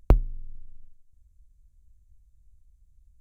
just a kick